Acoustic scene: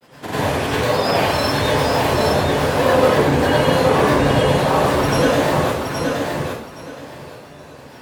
subway station